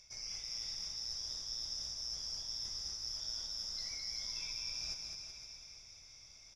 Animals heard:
Hauxwell's Thrush, Screaming Piha, unidentified bird